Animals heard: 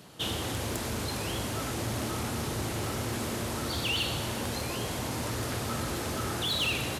American Crow, unidentified bird